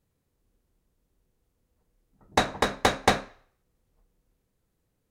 180604 Door knocks, brass knocker, foley
Various knocks with brass knocker on wooden front door of house.
door, foley, brass, knocker